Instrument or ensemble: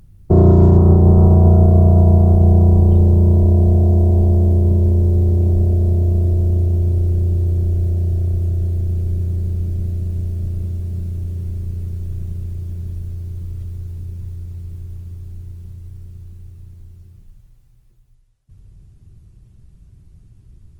grand piano